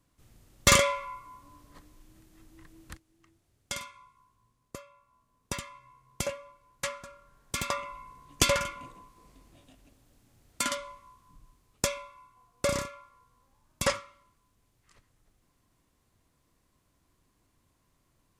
raw tincan
Foley cans clanging sound created for a musical tribute to the movie, warriors.
tin, aluminum, can, soda